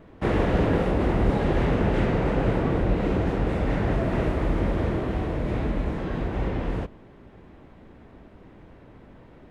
Subway train arrival, doppler, doors opening, underground, ambience, pressure release